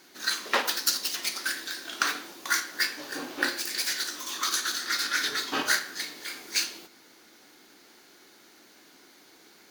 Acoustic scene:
restroom